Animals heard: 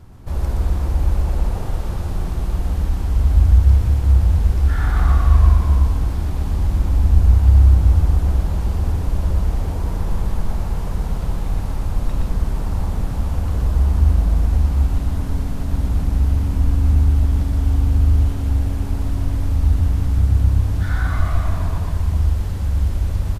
Wild Turkey